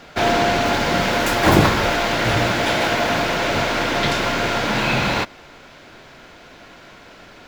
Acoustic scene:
subway